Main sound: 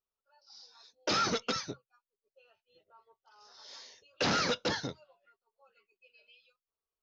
cough